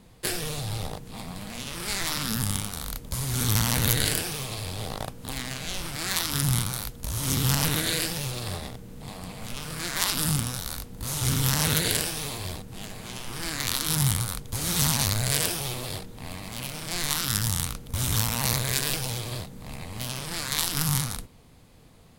Zipping a zipper repeatedly. Recorded using H4N.
zipping, zipper, repeated-zipping